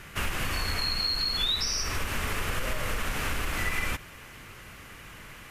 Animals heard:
Black-throated Green Warbler, Hermit Thrush, Mourning Dove